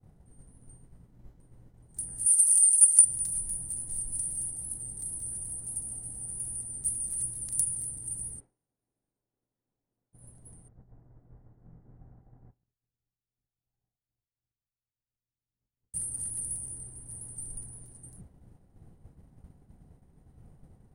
My aunt has some bells that sound light, delicate, and ethereal. She said they are from India. There are two strands of brass bells about the size of an acorn each. You are hearing both strands being shaken vigorously in this recording. I believe my Blu ray drive also was briefly captured accidentally.